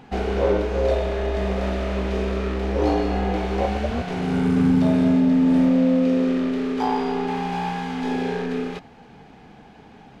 A seamless loop from my collab entry for Dare 32 while it is still work-in-progress.
Created in Ableton Live. Volume envelope applied in Audacity to correct volume balance.
Using the following sounds:
- From Thalamus sample library
Clicks & Keys_Clavicordio - String effect 9
- From Luckilittleraven
Didgeridoo samples